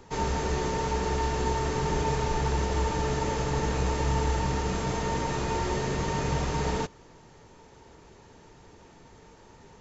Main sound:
fan